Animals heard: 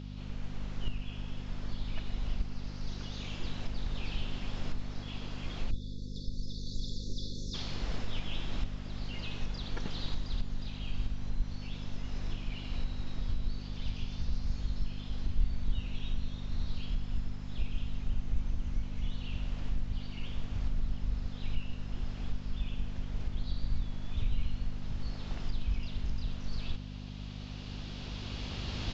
Black-throated Blue Warbler, Eastern Wood pewee, Ovenbird, Red-eyed Vireo, Winter Wren